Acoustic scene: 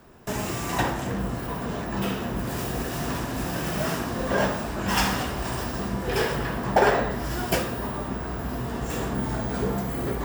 cafe